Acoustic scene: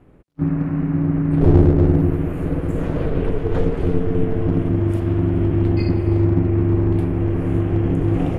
elevator